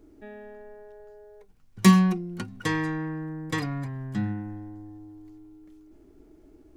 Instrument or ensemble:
acoustic guitar